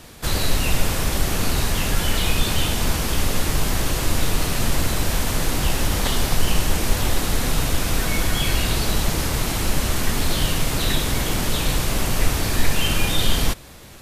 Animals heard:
Blue-headed Vireo, Hermit Thrush